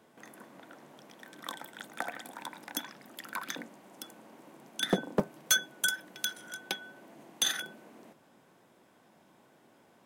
noises made while serving tea. Soundman OKM capsules into FEL preamp, iRiver H120 recorder